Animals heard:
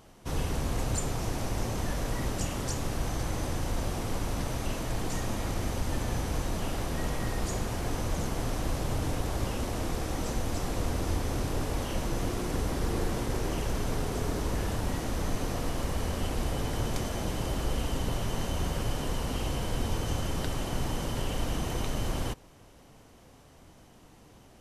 Rufous-capped Warbler